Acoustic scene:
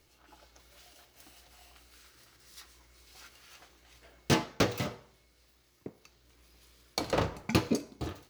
kitchen